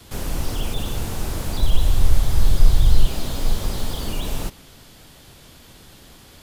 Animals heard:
Ovenbird, Red-eyed Vireo